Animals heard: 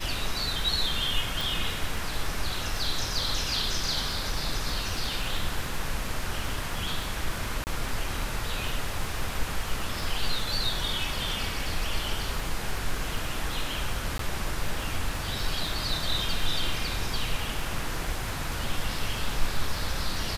Ovenbird, Red-eyed Vireo, Veery